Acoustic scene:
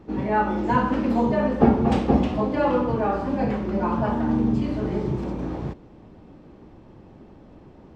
cafe